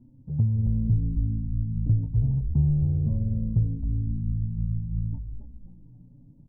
Jazz Bass A 2
jazz, music, jazzy